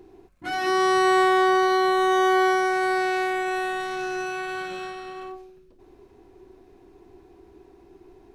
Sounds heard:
bowed string instrument, musical instrument, music